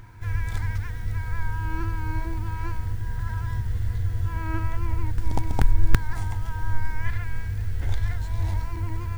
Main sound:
mosquito